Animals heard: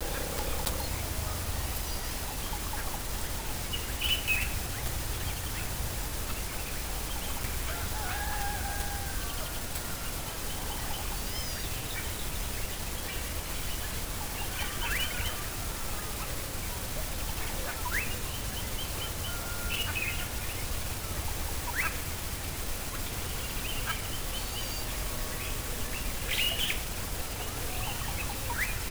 Common Bulbul, Slate-colored Boubou, White-bellied Go-away-bird